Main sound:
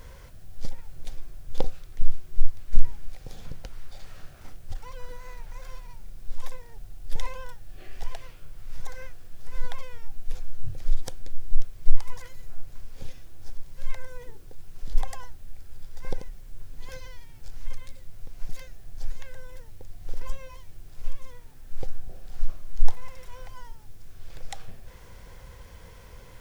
mosquito